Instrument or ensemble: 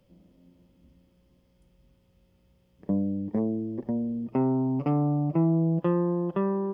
electric guitar